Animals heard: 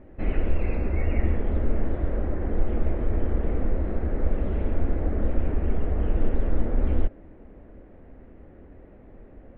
Black-throated Blue Warbler, Eastern Wood pewee, Red-eyed Vireo, Rose-breasted Grosbeak